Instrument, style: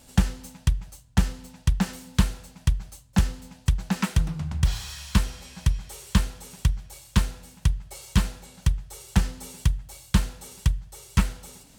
drum kit, dance